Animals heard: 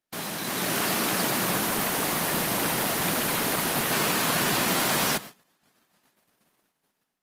White-crowned Sparrow, unidentified bird